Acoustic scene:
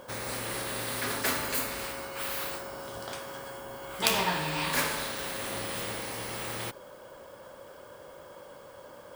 elevator